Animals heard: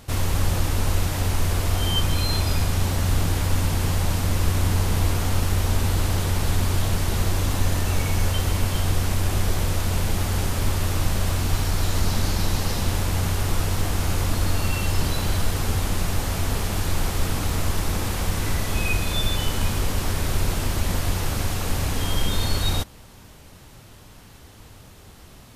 Hermit Thrush, Ovenbird